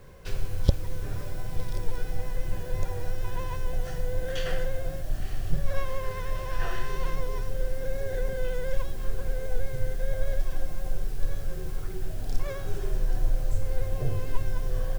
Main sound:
mosquito